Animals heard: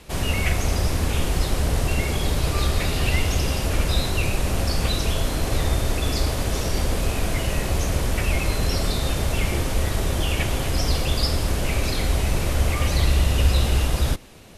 Gray Catbird